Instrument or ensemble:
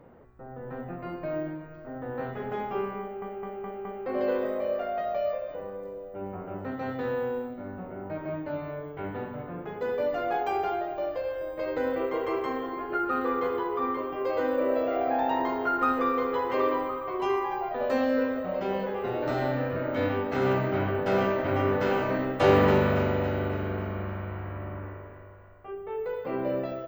solo piano